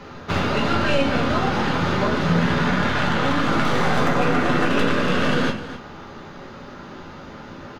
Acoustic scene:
park